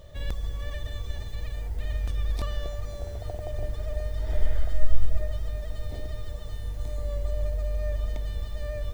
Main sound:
mosquito